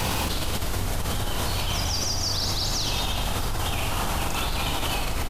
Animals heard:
American Robin, Chestnut-sided Warbler